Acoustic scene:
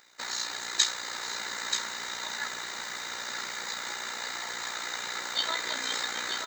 bus